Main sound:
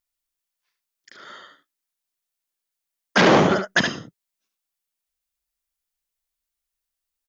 cough